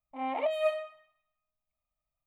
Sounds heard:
brass instrument, musical instrument, music